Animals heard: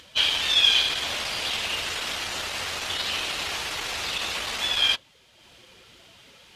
Blue Jay, Red-eyed Vireo